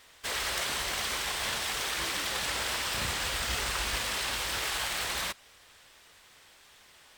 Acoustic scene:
park